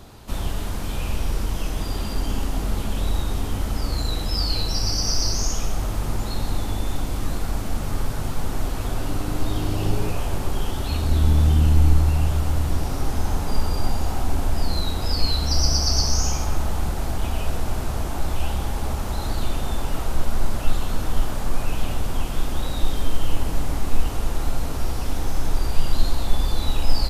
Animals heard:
Black-throated Blue Warbler, Black-throated Green Warbler, Eastern Wood pewee, Red-eyed Vireo, Scarlet Tanager